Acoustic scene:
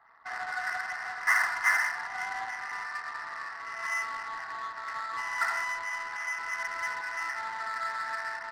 cafe